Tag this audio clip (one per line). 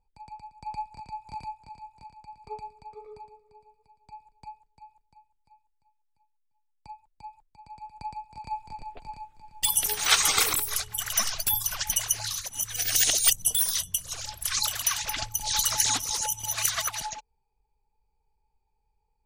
growl
delay
granular
synth
bell
electronic
experimental
glitch
processed
wobble
electro